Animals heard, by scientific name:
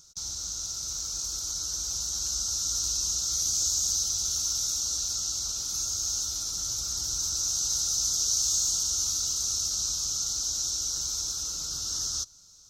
Magicicada cassini